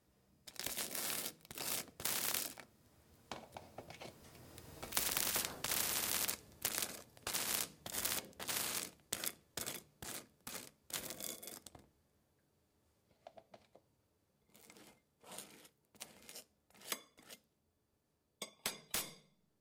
buttering toast
Putting one piece of toast on a plate then buttering it, then taking another piece of toast out of the toaster and buttering it, then putting the knife down on the plate.
butter, cook, food, kitchen, knife, plate, toast